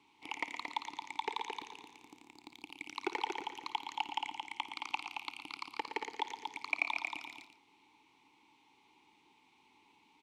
SCI-FI 5 (alien bug noise)
Noise Pattern that sounds like alien mouth or wierd bugs made by Korg electribe recorded on audacity.
noise, Sound-design, Machine, science, alien, lab, Synthetic, Space, Factory, Sci-Fi, Strange